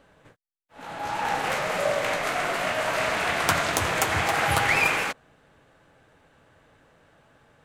Applause recorded during Amaze festival 2015.